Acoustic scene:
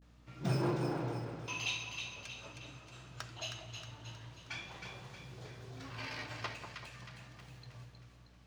restaurant